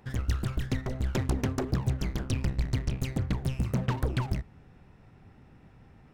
130 BPM arpeggiated loop - C2 - variation 3
This is a 130 BPM 6 bar at 4/4 loop from my Q Rack hardware synth. It is part of the "Q multi 005: 130 BPM arpeggiated loop" sample pack. The sound is on the key in the name of the file. I created several variations (1 till 6, to be found in the filename) with various settings for filter type, cutoff and resonance and I played also with the filter & amplitude envelopes.